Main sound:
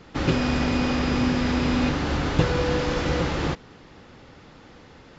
slide rail